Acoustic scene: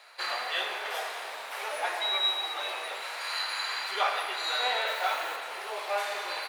subway station